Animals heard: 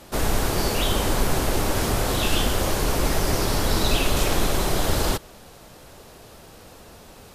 Chestnut-sided Warbler, Red-eyed Vireo